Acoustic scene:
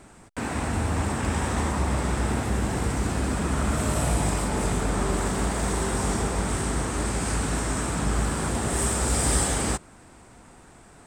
street